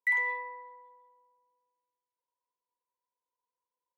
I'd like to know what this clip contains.
Metal cranktoy chopped for use in a sampler or something
childs-toy, cracktoy, crank-toy, metal, musicbox, toy